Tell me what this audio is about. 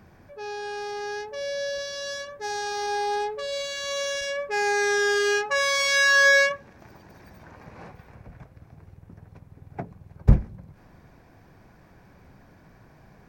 Poliisiauto, vanha, sireeni, hälytysajoneuvo, tulo / Emergency vehicle, old police car, hi-lo siren, approaching from far away, stopping, doors closed
Poliisiauto, hälytyssireeni, pii-paa (hi-lo), lähestyy kaukaa, pysähtyy, ovet.
Paikka/Place: Suomi / Finland / Helsinki
Aika/Date: 10.01.1959
Yleisradio, Sireeni, Poliisiauto, Siren, Finland, Police-car, Finnish-Broadcasting-Company, Tehosteet, Emergency-vehicle, Yle